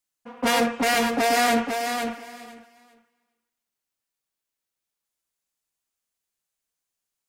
VUVUZELA Sound
Sound of Vuvuzela
Vuvuzela, Recording